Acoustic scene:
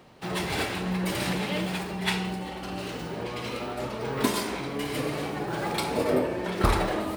crowded indoor